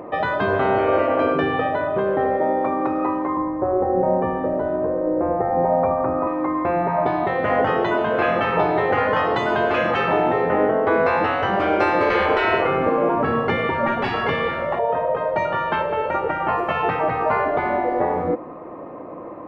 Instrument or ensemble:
solo piano